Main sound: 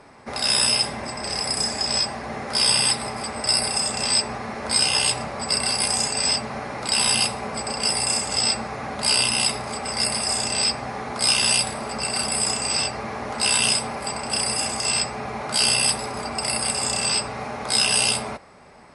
sewing machine